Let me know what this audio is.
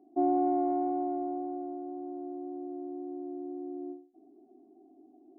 minimoog vibrating F-4
Short vibrating Minimoog pad
pad, slowly-vibrating, minimoog, synth, electronic, moog, short, synthetizer, short-pad, vibrato